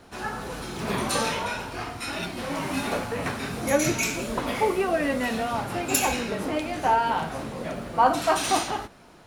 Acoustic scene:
restaurant